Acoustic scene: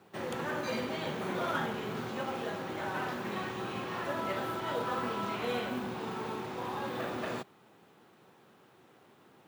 restaurant